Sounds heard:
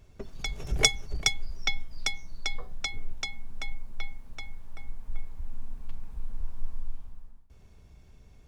chink and clink, glass